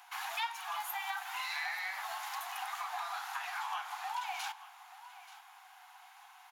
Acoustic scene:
restaurant